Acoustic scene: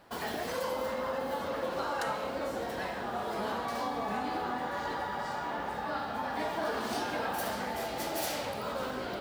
cafe